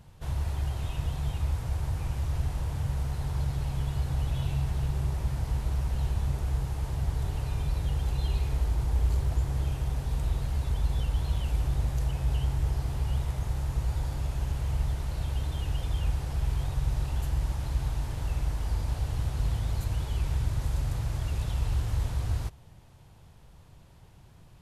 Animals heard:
Red-eyed Vireo, Veery